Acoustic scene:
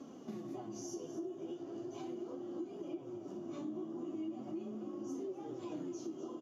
bus